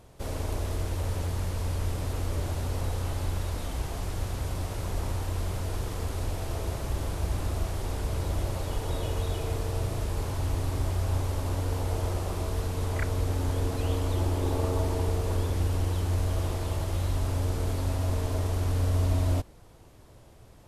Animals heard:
Veery